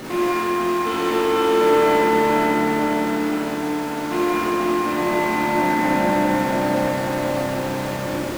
Pitched Bell 02
2, bell, iris, low, pitched, sampled, slow